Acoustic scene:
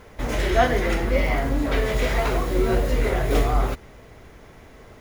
crowded indoor